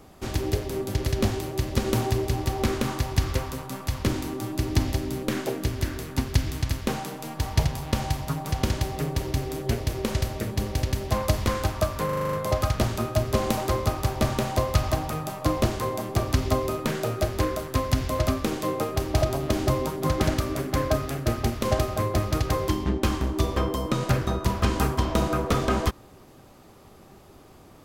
(Nov-17-2020)
Strange music fragment
Drums, synthesizers & a bass line